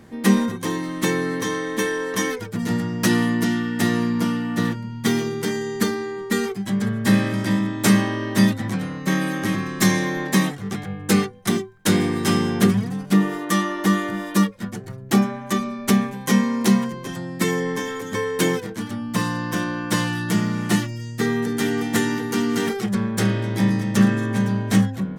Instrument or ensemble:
acoustic guitar